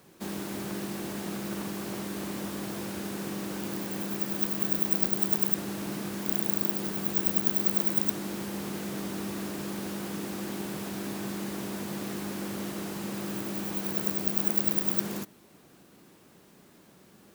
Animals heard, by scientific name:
Parnassiana parnassica